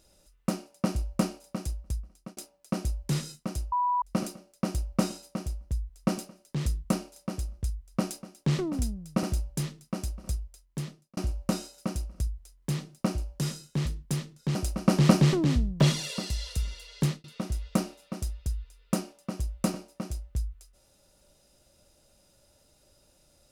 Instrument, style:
drum kit, middleeastern